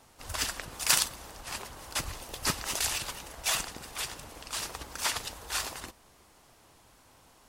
Footsteps, Dry Leaves, B
Raw audio of footsteps through dry crunching leaves down a footpath. It consists of two separate recordings I took and later snipped together to make a longer recording.
An example of how you might credit is by putting this in the description/credits:
Dry, Footstep, Crisp, Crunch, Footsteps, Leaves, Leaf